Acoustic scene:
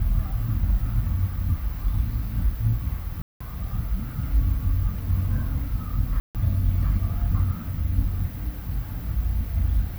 residential area